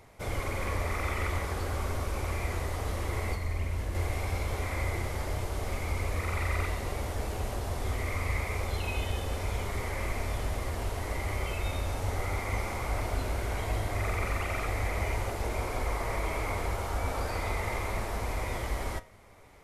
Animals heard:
Wood Thrush